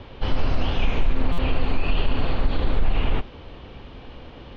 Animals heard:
Black-throated Blue Warbler, Pine Warbler